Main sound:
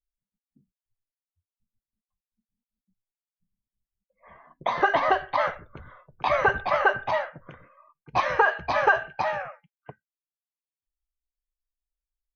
cough